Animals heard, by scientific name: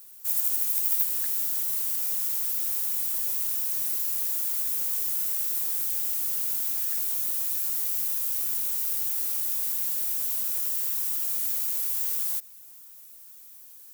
Omocestus bolivari